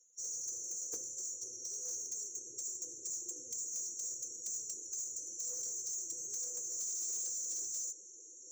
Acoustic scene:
car